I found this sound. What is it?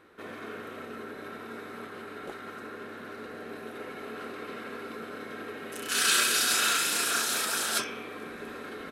saw of avalon 2
recording of pieman's saw in somereset
field-recording, saw, somerset